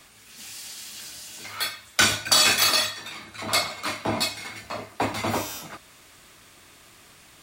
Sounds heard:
bell ringing, cutlery dishes, running water